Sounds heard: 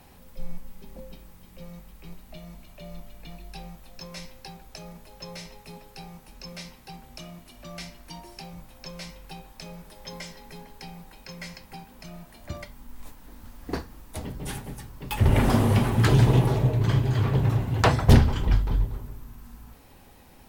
phone ringing, wardrobe drawer open close